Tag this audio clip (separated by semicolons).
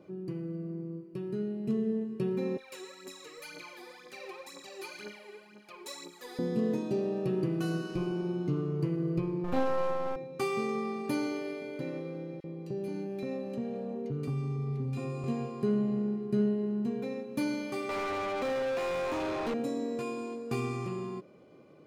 guitarhip; hop; song; soul; sample; RB; beat